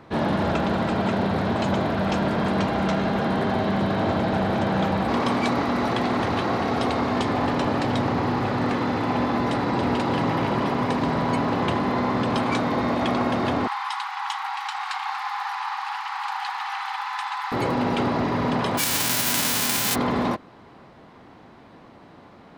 FX Tank Mix 1 Speeds-1234
mixture of mechanical sounds. motors clicks and squeaks.
inspired by military tank
motorized, machine, tank, mechanical, squeaky, rolling